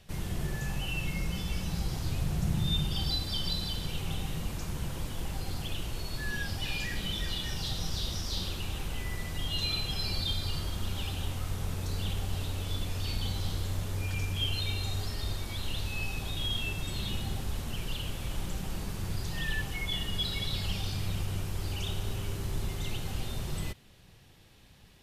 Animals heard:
Hermit Thrush, Ovenbird, Red-eyed Vireo